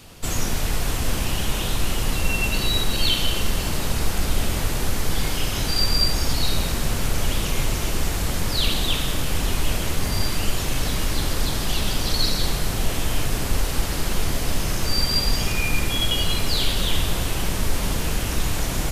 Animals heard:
Black-capped Chickadee, Black-throated Green Warbler, Blue-headed Vireo, Hermit Thrush, Ovenbird